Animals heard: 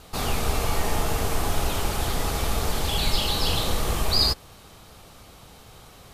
Chestnut-sided Warbler, Eastern Wood pewee, Mourning Warbler